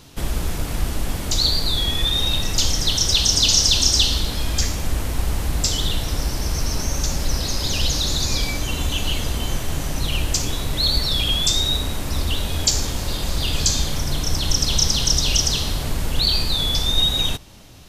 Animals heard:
Black-and-white Warbler, Black-throated Blue Warbler, Blue Jay, Chestnut-sided Warbler, Eastern Wood pewee, Hermit Thrush, Ovenbird, Red-eyed Vireo